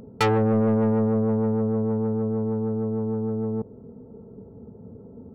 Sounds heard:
organ, keyboard (musical), musical instrument, music